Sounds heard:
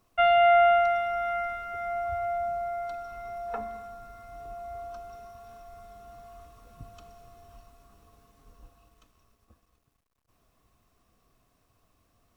piano, keyboard (musical), musical instrument, music